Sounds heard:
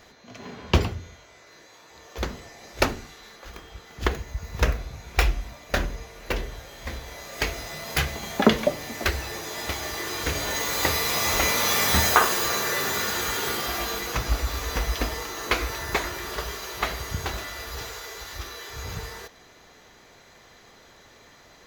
vacuum cleaner